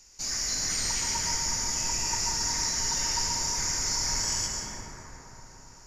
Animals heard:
Yellow-rumped Cacique, unidentified bird